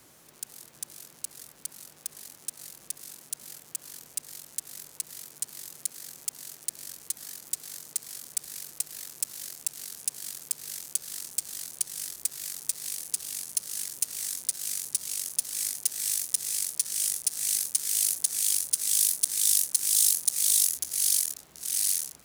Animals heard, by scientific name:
Chorthippus mollis